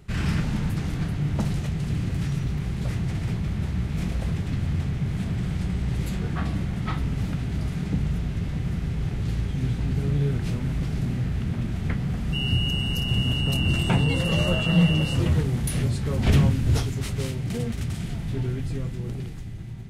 TRAM ride inside
Tramvaj Škoda 14T, Prague
inside, ride, tramway, transport